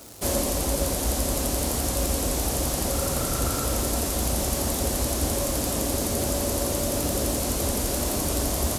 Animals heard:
Downy Woodpecker